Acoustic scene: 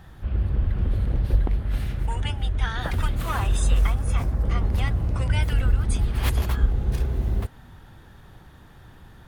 car